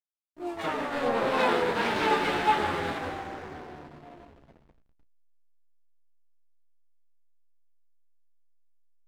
Spaceship Fly-by, A
Messing around with some of my old recordings. This was created by scraping a violin bow on the lid of a metal container, layering multiple of the recordings on top of one another, adding reverberation, and then pitch shifting.
An example of how you might credit is by putting this in the description/credits:
The sound was recorded using a "H1 Zoom recorder" on 28th January 2017 and edited on 20th July 2017 in Cubase.
by, fly, fly-by, flyby, pass, plane, scifi, ship, space, spaceship